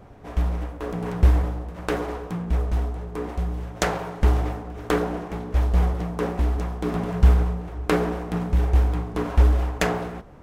7/8 slow daf rythm with rode NT4 mic, presonus preamp